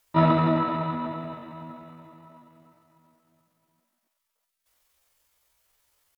FX evil sting
An orchestral music sting with thunder, for the appearance of a villain or evil threat. Music composed and played on a Korg Krome. The thunder component is similar to the old classic BBC taped thunder effect. Mastered with Adobe Audition CS6.
evil, music-sting